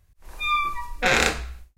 door creak short version
recorded with a EDIROL R-09HR
original sound, not arranged